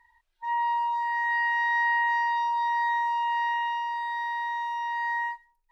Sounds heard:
wind instrument and woodwind instrument, musical instrument, music